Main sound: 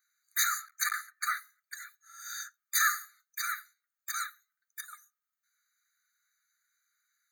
cough